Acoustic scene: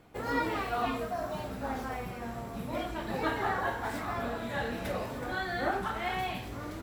cafe